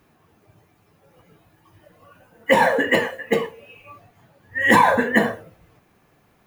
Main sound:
cough